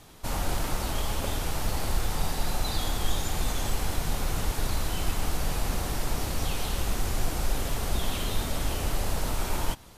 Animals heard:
Blackburnian Warbler, Red-eyed Vireo